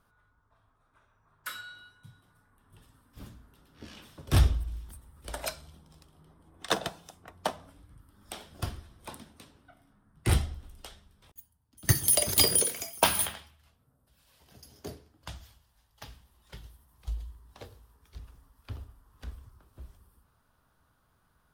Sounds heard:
bell ringing, door open close, footsteps, keychain